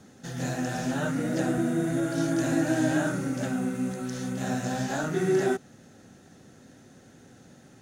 DOGS Vocals
A collection of samples/loops intended for personal and commercial music production. All compositions where written and performed by Chris S. Bacon on Home Sick Recordings. Take things, shake things, make things.
loops, acoustic-guitar, drums, free, Indie-folk, Folk, looping, rock, voice, synth, loop, drum-beat, guitar, indie, whistle, vocal-loops, percussion, harmony, samples, original-music, bass, acapella, beat, piano, sounds, melody